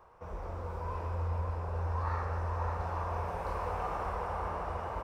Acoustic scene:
residential area